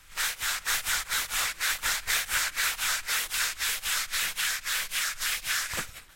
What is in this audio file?
acceleration brush
housework, house, cleaning